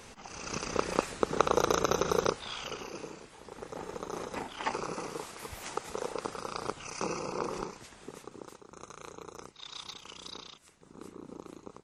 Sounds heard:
purr, cat, domestic animals and pets, animal